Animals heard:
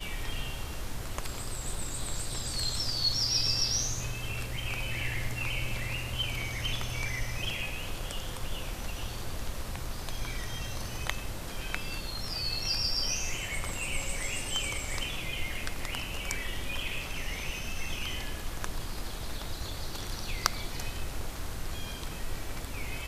Black-and-white Warbler, Black-throated Blue Warbler, Blue Jay, Dark-eyed Junco, Ovenbird, Red-breasted Nuthatch, Rose-breasted Grosbeak, Wood Thrush